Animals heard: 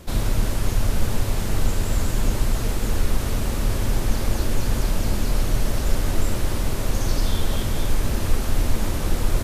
Black-capped Chickadee, Nashville Warbler